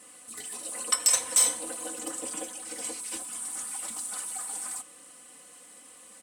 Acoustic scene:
kitchen